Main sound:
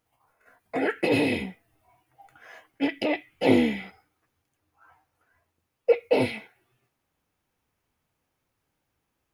throat clearing